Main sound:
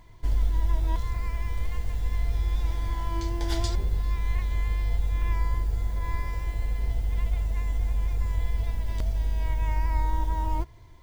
mosquito